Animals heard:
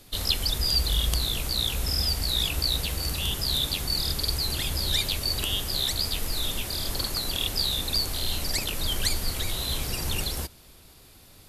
Eurasian Skylark